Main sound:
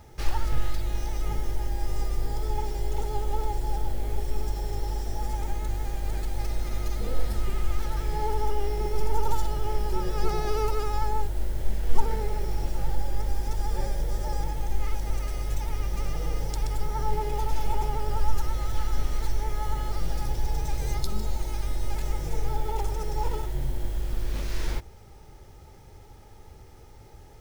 mosquito